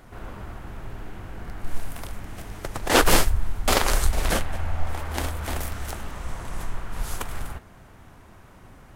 Walking on hard packed crunchy snow in Sand Springs, Oklahoma on a cold night in early January 2010. When not walking, a cool breeze blew and you can hear dogs barking in distance Recorded with Zoom H4